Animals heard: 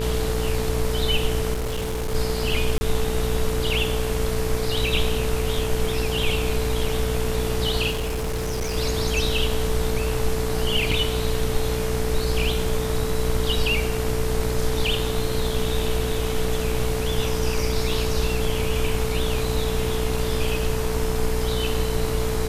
Chestnut-sided Warbler, Eastern Wood pewee, Red-eyed Vireo, Scarlet Tanager, Veery